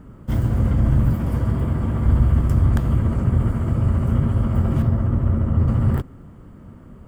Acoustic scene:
bus